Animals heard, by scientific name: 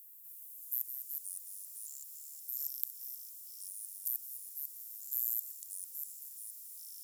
Odontura aspericauda